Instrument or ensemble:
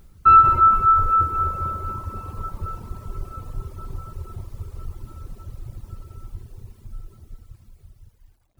grand piano